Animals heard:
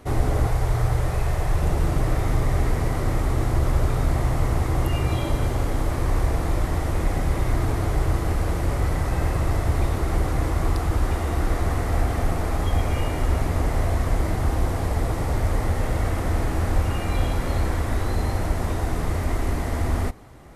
Wood Thrush